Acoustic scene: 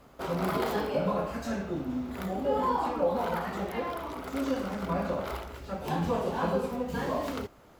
cafe